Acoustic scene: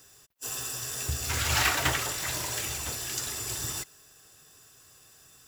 kitchen